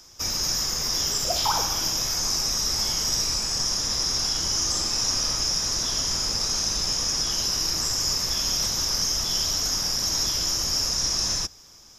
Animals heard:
Hauxwell's Thrush, Russet-backed Oropendola, Undulated Tinamou